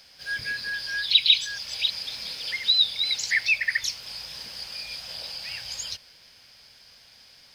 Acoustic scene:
park